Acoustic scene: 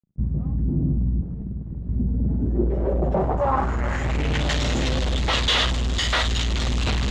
restaurant